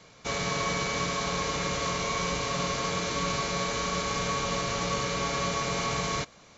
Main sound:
pump